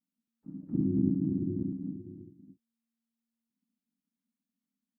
thunder edit
Thunderous rumbling for a storm in a game environment
nature, game, storm, environment, rumbling, thunder